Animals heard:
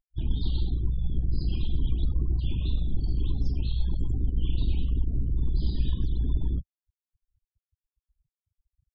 Black-throated Green Warbler, Blue Jay, Red-eyed Vireo, Unknown